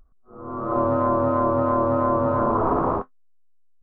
magnetic field 4
SFX suitable for vintage Sci Fi stuff.
Based on frequency modulation.
field, magnetic, magnetic-field, scifi, synth, vintage